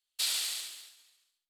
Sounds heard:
hiss